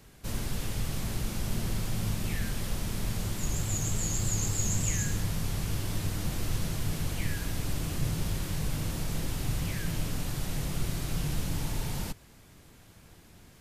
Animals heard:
Black-and-white Warbler, Black-throated Blue Warbler, Veery